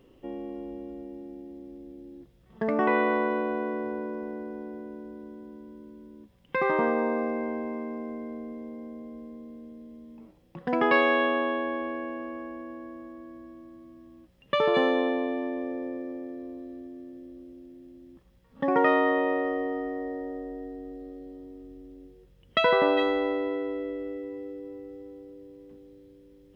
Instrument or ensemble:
electric guitar